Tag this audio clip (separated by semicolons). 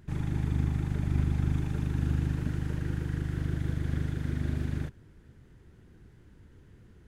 ambient-sound; road-work; truck-passing